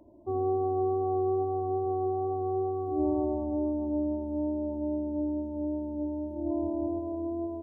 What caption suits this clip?
Create010B Pinkextreme
This Sound Was Created Using An FM7 Program Keyboard. Any Info After The Number Indicates Altered Plugin Information. Hence A Sound Starts As "Create" With A Number Such As 102-Meaning It Is Sound 102. Various Plugins Such As EE, Pink, Extreme, Or Lower. Are Code Names Used To Signify The Plugin Used To Alter The Original Sound. More That One Code Name Means More Than One Plugin.
Mood, Dark, Scifi, Ambient